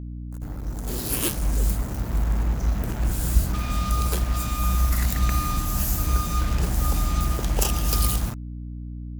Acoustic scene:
residential area